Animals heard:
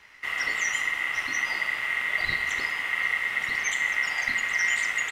Gray Catbird, Ovenbird